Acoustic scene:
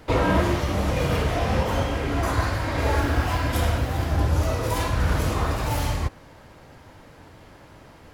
restaurant